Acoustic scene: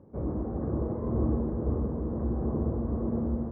subway station